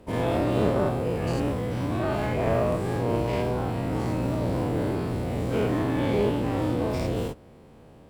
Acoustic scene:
crowded indoor